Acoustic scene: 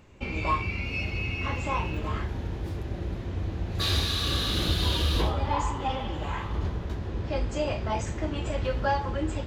subway